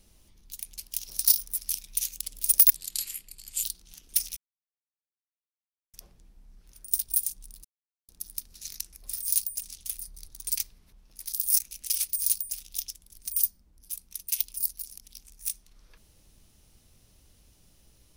handling quarters
picking up and holding several quarters
change, currency, metallic, handling, pick-up, quarters, metal, coin, quarter, money, cash, coins